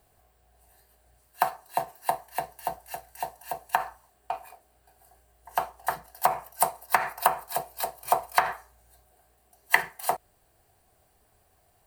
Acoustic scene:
kitchen